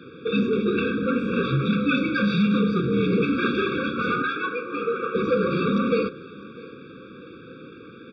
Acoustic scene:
cafe